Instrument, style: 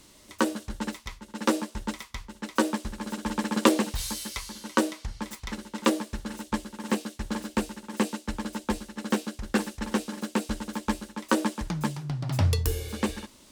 drum kit, latin